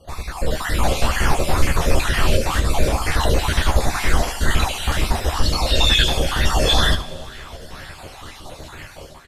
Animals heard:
American Robin, Blue Jay, Blue-headed Vireo